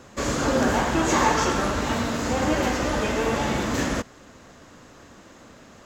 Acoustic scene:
subway station